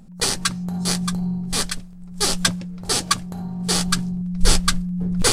LEGUERN Tracy 2015 2016 Lugubriousatmosphere
A haunted host with fragile fondations. The wind causes scary noises and the atmosphere testify to past of house
Generate 1 sound : Sinusoïde
Recording 2 sounds : creaking and shock
Delate the noise of microphone
Repetition and superposition of sounds
Play with tempo (slowdown), speed(decrease)
Modification of shell
> Creation of slow and disturbing atmosphere.
spirit, anxiety, suspens, grinding, gloumy, haunted-host